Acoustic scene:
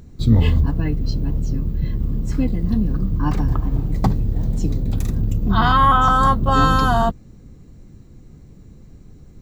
car